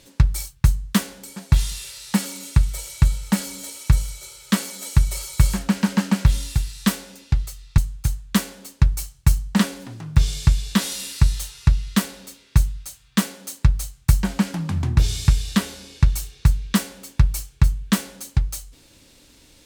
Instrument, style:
drum kit, rock